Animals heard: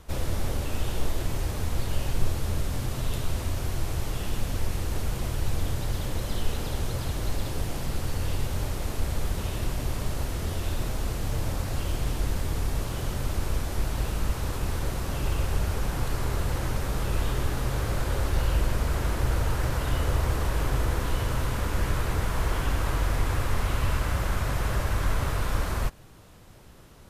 Ovenbird, Red-eyed Vireo